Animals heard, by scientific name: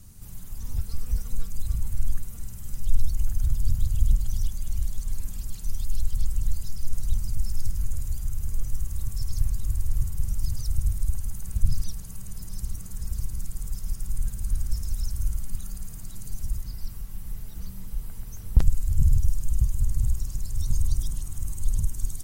Omocestus viridulus